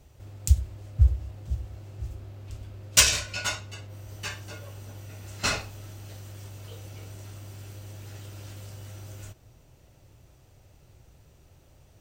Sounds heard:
cutlery dishes, footsteps, running water